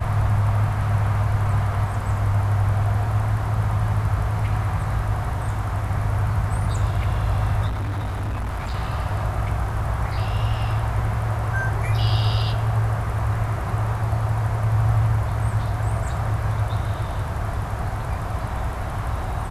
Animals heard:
Red-winged Blackbird, Tufted Titmouse, unidentified bird